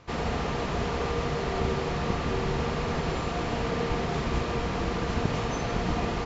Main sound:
fan